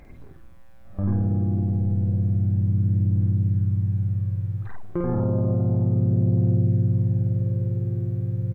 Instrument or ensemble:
electric guitar